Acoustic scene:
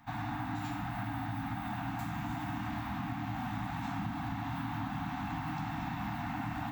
elevator